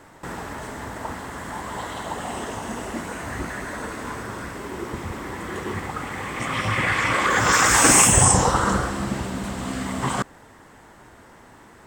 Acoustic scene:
street